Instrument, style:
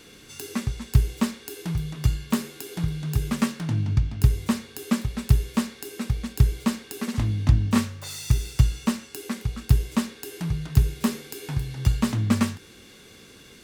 drum kit, jazz